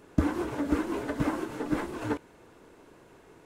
rubbing and scraping noise on a leather of a jdembe.
I'm interest about what you do with this sort of sound.
strange, leather, scraping, rubbing